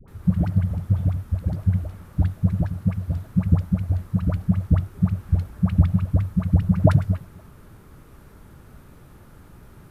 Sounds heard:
computer keyboard, typing, domestic sounds and home sounds